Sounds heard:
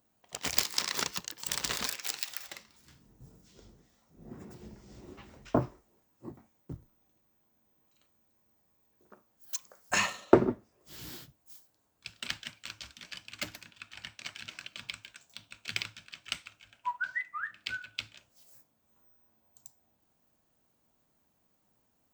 keyboard typing, phone ringing